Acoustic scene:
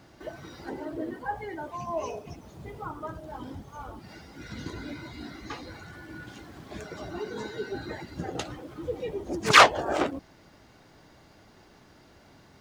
residential area